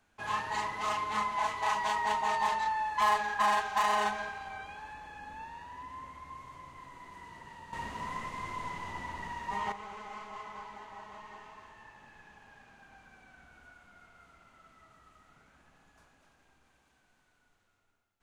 Firetruck w horns 0415
FDNY firetruck with blaring horns
horns, firetruck, siren